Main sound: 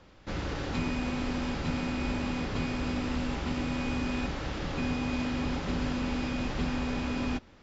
slide rail